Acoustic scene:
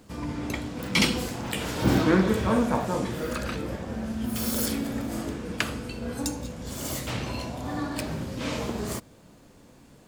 restaurant